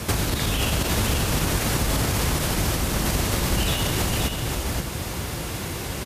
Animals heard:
Red-eyed Vireo